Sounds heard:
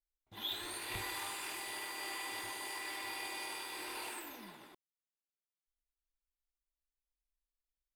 domestic sounds and home sounds